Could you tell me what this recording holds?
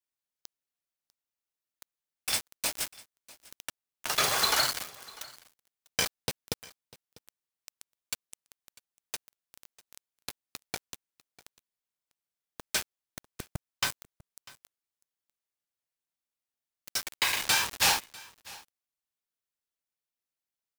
We will use this sounds to create a sound postcard.
barcelona, sonicsnaps, spain, doctor-puigvert, sonsdebarcelona